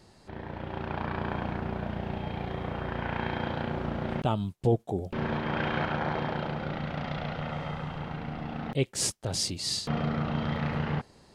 I made this sample using several other sounds, but it is not really a mix, in the sense that sounds replace each other (do not play at the same time). I guess the technique could be named collage or something similar, an attempt at making rhythm from disparate noises. First you hear a copter, which is interrupted a few times by my voice saying words, then enters the sound of a ceremony in a catholic church, clapping hands, a short excerpt from musical instruments, dripping of water, a whistle, and...
experimental, rhythm, collage, voice